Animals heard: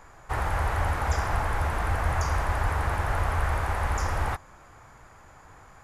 Hooded Warbler